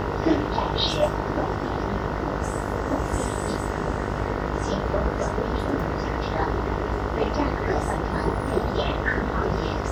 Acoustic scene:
subway